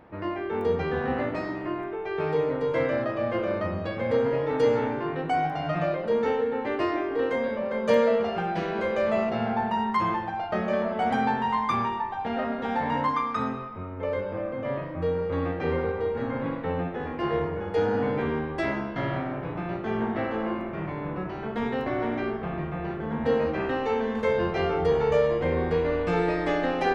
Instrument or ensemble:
solo piano